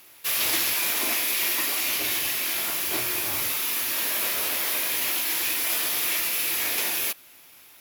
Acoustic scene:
restroom